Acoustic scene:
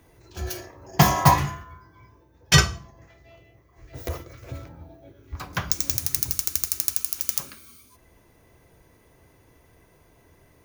kitchen